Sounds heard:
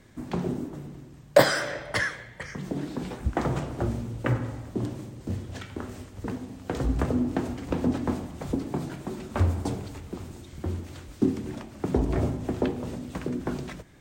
footsteps